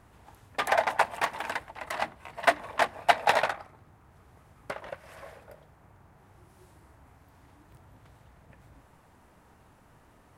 SonicSnaps-IDES-FR-toytruck
A plastic toy truck is rolled on the ground and on a wooden children's climbing frame.
France, IDES, Paris, toy, truck